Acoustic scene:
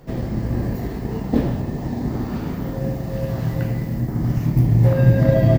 elevator